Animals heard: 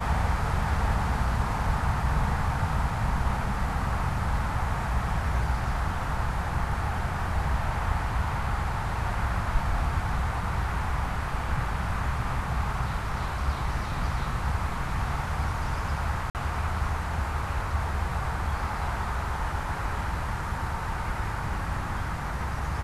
Chestnut-sided Warbler, Ovenbird